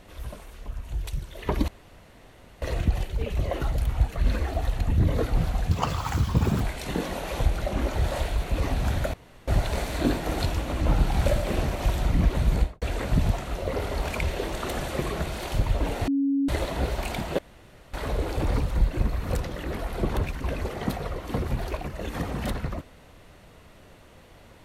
Paddle bridge
paddling under Pontoon bridge, Ireland